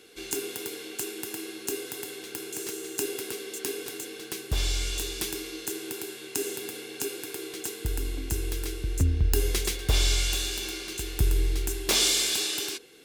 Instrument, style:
drum kit, jazz